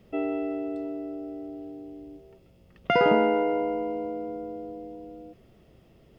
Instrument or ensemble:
electric guitar